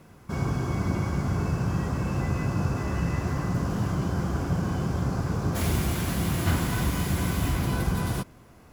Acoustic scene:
subway